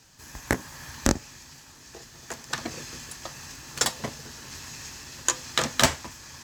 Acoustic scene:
kitchen